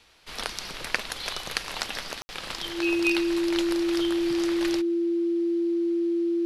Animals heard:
Iiwi